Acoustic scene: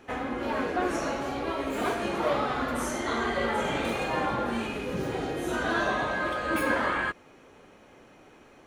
crowded indoor